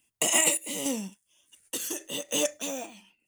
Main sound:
throat clearing